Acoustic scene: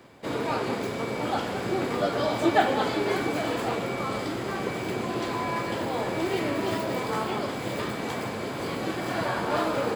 crowded indoor